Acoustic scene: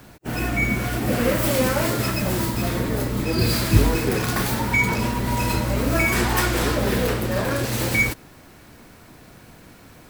crowded indoor